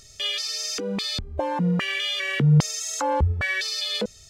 sound of my yamaha CS40M -